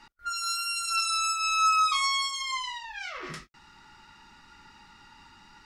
Squeaky Door
My bathroom door is horribly squeaky
Door, Squeak, Wooden